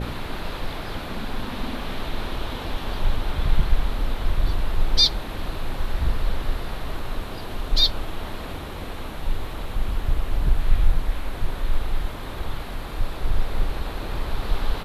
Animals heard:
Hawaii Amakihi